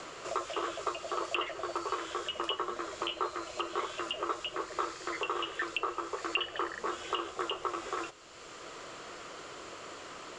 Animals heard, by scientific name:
Boana faber, Leptodactylus latrans, Rhinella icterica, Scinax perereca, Sphaenorhynchus surdus